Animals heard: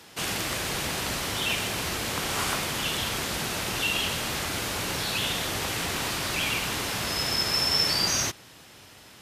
Black-throated Green Warbler, Red-eyed Vireo